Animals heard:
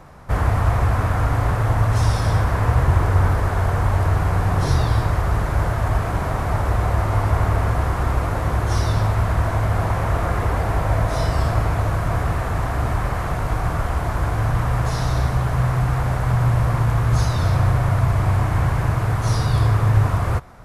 Gray Catbird